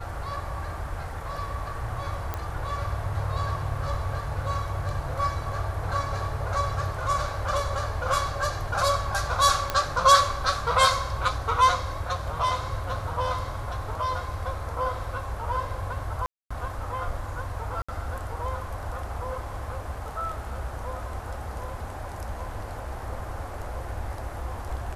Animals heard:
Canada Goose